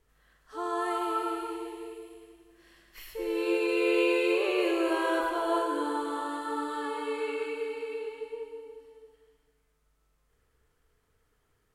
A short layered vocal clip from a project I'm working on, wherein I'm singing "I feel half alive".
Recorded in Ardour with the UA4FX interface and the Behringer C3 mic.
Please note, the squeaky noise in the background can not be heard in the downloadable version.